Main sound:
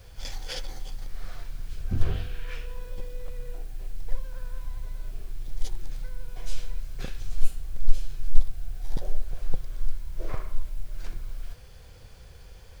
mosquito